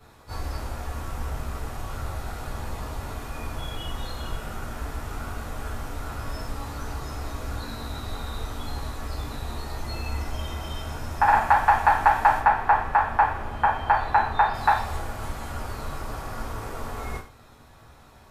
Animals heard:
Black-throated Blue Warbler, Hermit Thrush, Winter Wren, Yellow-bellied Sapsucker